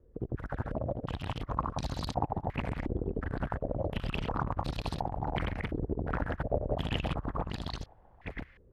Water bubbles loop
Water bubbles (or lava, if slowed down) recorded with H1Zoom. I'd appreciate a comment if you use it. Love!
bubbling, slurping, underwater, bubbly, liquid, boiling, chemical, fizzy, gas, potion, water, looping, bubbles, submerged, carbonated, acid, loop, lava, bubble